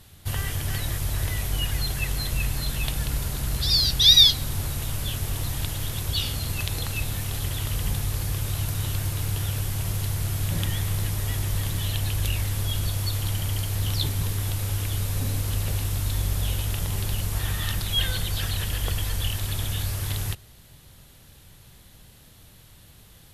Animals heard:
Erckel's Francolin, Hawaii Amakihi